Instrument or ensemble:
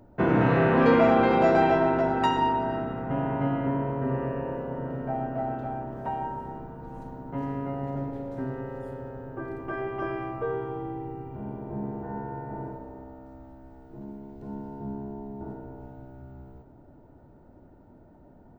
solo piano